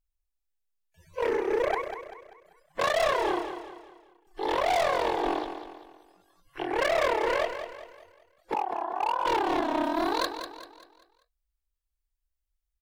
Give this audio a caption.
volpiline calls
these are the types of sounds that volpilines, a creature I made up, make
calls, creature, volpiline